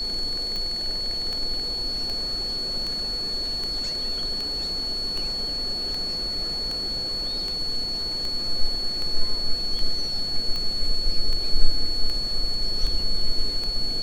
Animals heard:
Hawaii Amakihi